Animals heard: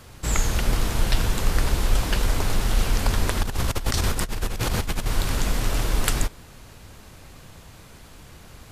Black-and-white Warbler